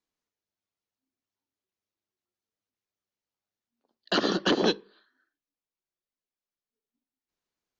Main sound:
cough